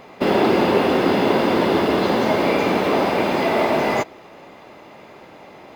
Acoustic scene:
subway station